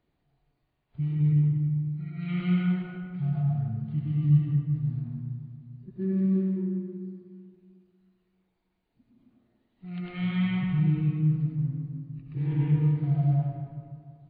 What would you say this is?
scary sound
Sinister monster sound with large room reverb. Created by making silly noises and slowing them down.
monster, boop, room, creepy, scary, spooky, ghost, sinister, tunnel, horror, haunted